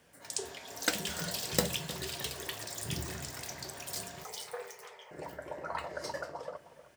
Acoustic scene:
restroom